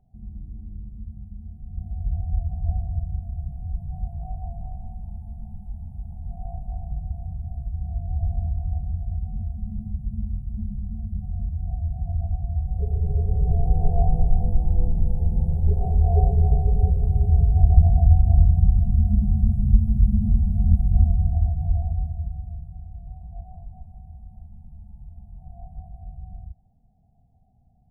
Cavern Ambience Droning
A short loop of a cavern ambiance droning made for a game I'm designing the audio for.